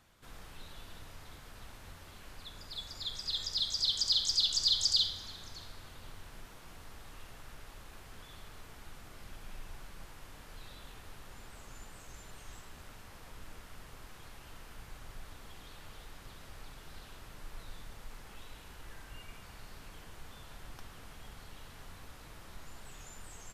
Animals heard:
Blackburnian Warbler, Ovenbird, Red-eyed Vireo, Wood Thrush